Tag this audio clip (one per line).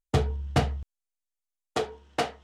audacity
ceramic
drum
percussion